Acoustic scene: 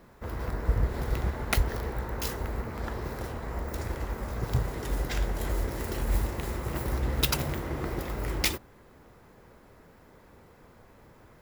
residential area